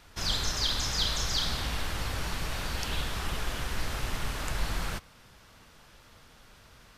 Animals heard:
Ovenbird, Red-eyed Vireo